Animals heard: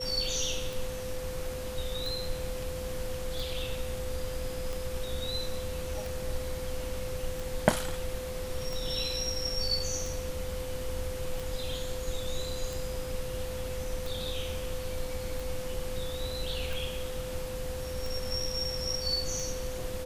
Black-and-white Warbler, Black-throated Green Warbler, Eastern Wood pewee, Red-eyed Vireo